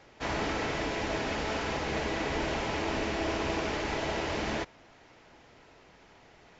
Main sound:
fan